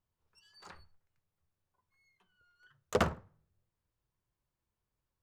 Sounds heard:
squeak